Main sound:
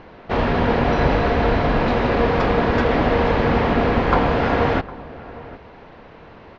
fan